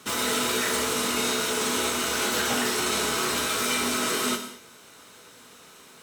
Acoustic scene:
restroom